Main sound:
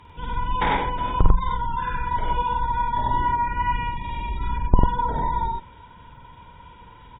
mosquito